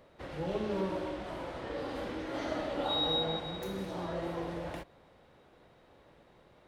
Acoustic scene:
subway station